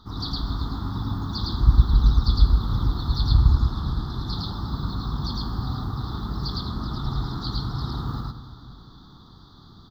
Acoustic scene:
park